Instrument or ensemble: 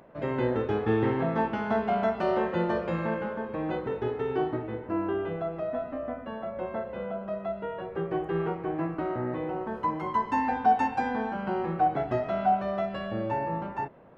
solo piano